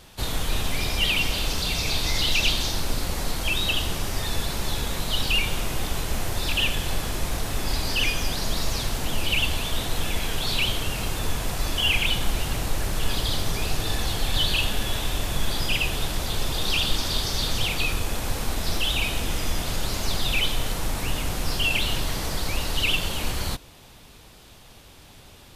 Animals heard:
Blue Jay, Chestnut-sided Warbler, Ovenbird, Red-eyed Vireo, Rose-breasted Grosbeak, Veery